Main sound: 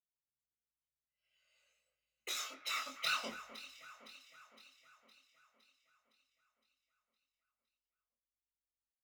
cough